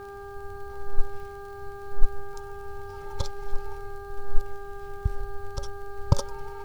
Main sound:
mosquito